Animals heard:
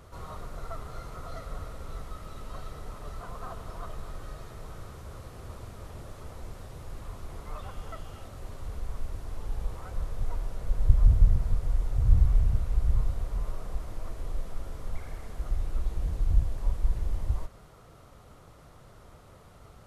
Canada Goose, Red-bellied Woodpecker, Red-winged Blackbird